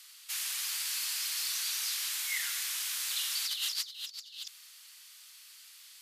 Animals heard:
Chestnut-sided Warbler, Ovenbird, Veery